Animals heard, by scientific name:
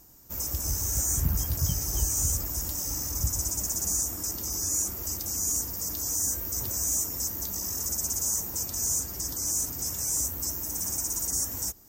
Amphipsalta cingulata